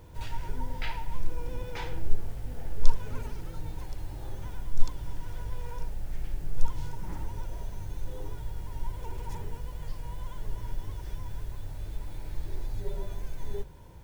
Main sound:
mosquito